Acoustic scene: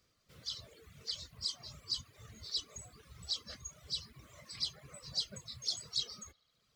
park